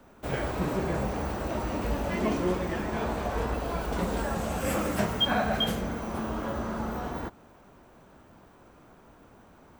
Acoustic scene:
cafe